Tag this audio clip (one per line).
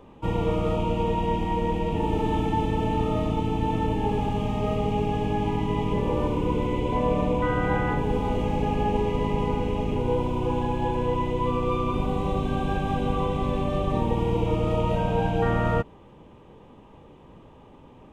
game
gameloop
games
loop
melody
music
organ
piano
sound
synth
tune